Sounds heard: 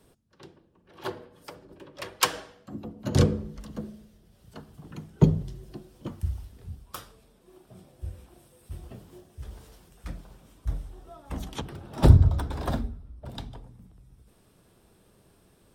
door open close, footsteps, light switch, window open close